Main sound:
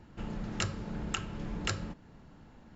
valve